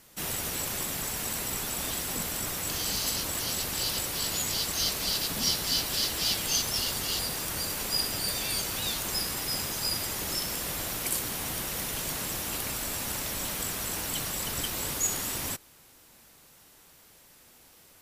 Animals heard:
Eastern Violet-backed Sunbird, Rufous Chatterer, Spotted Morning-Thrush